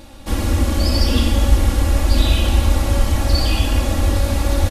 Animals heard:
Red-eyed Vireo